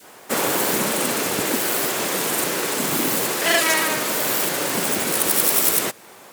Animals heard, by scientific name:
Chorthippus binotatus